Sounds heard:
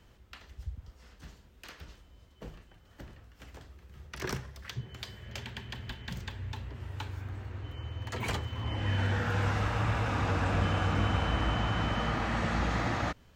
footsteps, window open close